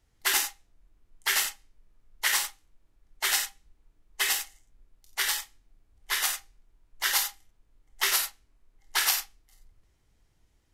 Shanking a can with airgun pellets (Diabolo), 4,5 mm. ZOOM H1.
shaking, in-door, loop, rythmic, field-recording, ambient